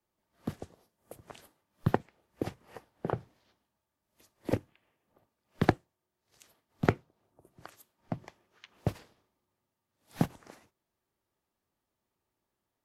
Realistic Footsteps
heres some generic footstep sounds i recorded, enjoy guys
recorded with Sony HDR PJ260V then edited using Audacity
steps, step, floor, field-recording, walk, footstep, ground, feet, walking, shoe, shoes, footsteps, sound, foley, foot